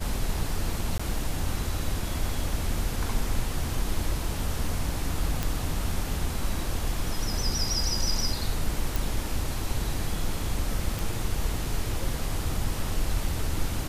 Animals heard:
Black-capped Chickadee, Yellow-rumped Warbler